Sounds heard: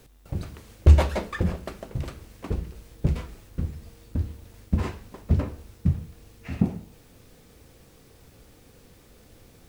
walk and footsteps